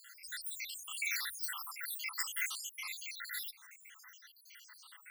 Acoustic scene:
subway station